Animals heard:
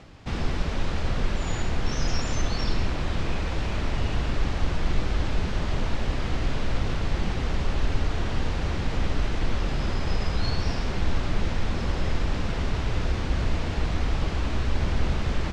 Black-throated Green Warbler, Brown Creeper, Scarlet Tanager